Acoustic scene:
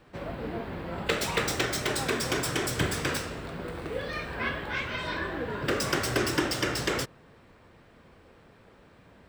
residential area